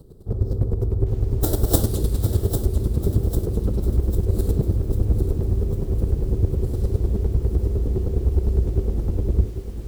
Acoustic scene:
bus